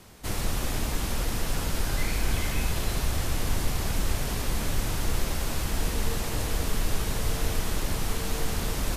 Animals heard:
Swainson's Thrush